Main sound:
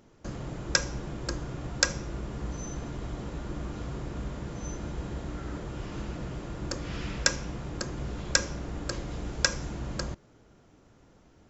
valve